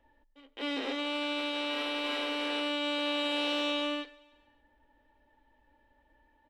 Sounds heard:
bowed string instrument, musical instrument, music